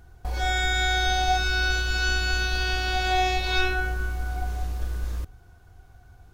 Tenor Nyla F#5
A bowed banjo from my "Not so exotic instruments" sample pack. It's BORN to be used with your compositions, and with FL Studio. Use with care! Bowed with a violin bow. Makes me think of kitties with peppermint claws.
Use for background chords and drones.
banjo, violin-bow